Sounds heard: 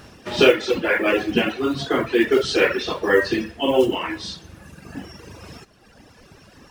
subway and metro and underground, human voice, rail transport, vehicle